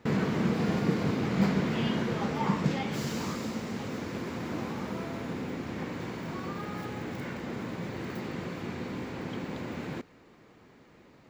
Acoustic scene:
subway station